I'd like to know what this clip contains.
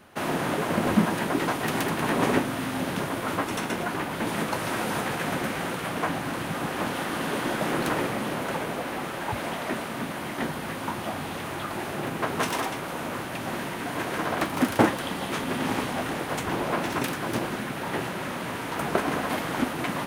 Inside a sailboat (wind speed 17kn)
Sailing from Spain to Canary islands in October with a 12 meter yacht. Wind speed was around 17 knots. I positioned the recorder under deck. Nice creaking :) Recorded with an Olympus LS-12 and a Rycote wind shield.
splash, creak, sail, field-recording, sailing, water, ocean, waves, surf